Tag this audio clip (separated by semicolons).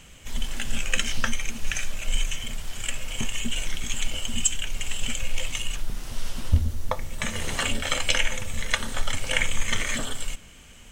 scrape; sample; Foley